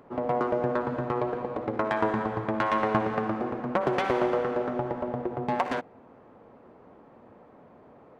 130 bpm - Banjo Arppegiated ( processed )
Created with Stream Pipe by Reaktor. Just a simple Banjo Arppegiated and processed with Eqing and Compression ....
Arppegiated, Banjo, Loop, Percussion, Melody